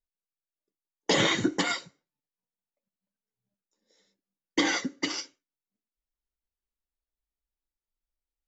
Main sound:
cough